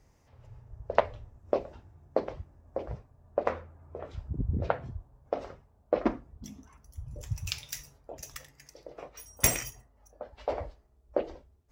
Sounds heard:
footsteps, keychain